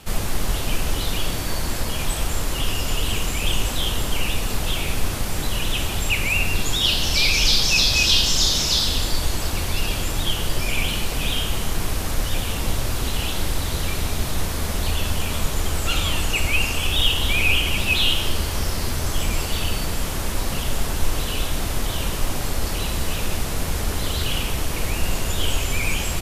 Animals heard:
Black-capped Chickadee, Black-throated Green Warbler, Blackburnian Warbler, Ovenbird, Red-eyed Vireo, Scarlet Tanager, Yellow-bellied Sapsucker